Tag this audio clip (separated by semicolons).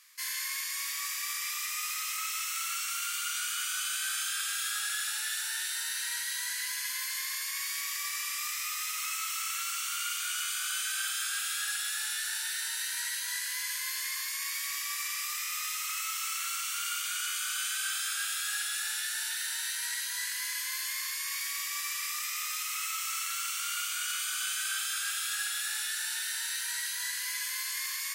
8; bar; ending; illusion; infinite; loop; looping; never; riser